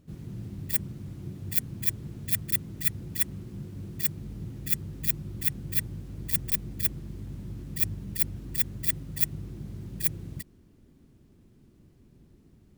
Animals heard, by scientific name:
Tessellana orina